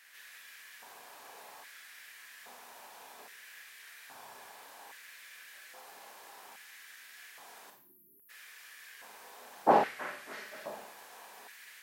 indoors dorm dormitory ambient room tone closed window distant noises neighbours
ambient, noises, tone